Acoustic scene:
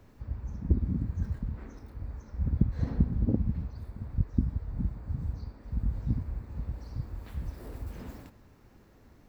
residential area